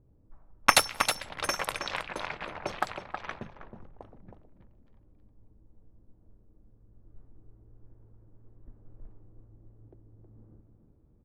SFX Stone Calcit DeadSea Throw mittel #2-167
glassy stones being thrown
stone, rocks, throw, glass, falling, stones, rock